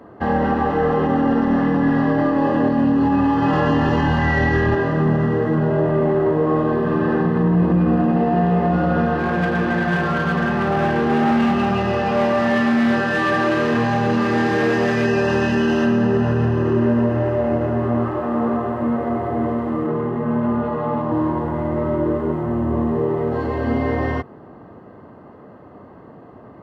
Synth creature or something
oooo
acousmatic electronic experimental film sound-design
ambience, creature, synth, synths, trance, electronic